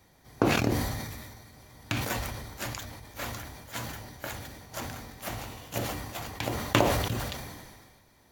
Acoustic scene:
kitchen